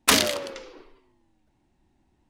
Ricochet wood
snap, ting, wood, bang, metal, crack, pow, gun, ping, ricochet, shoot